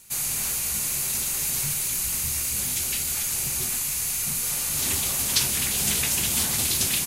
DM House Sounds 002 Shower
Taking a shower in a bathtub in a very small bathroom.
foley, h4n, small, bath, human, zoom, shower, bathroom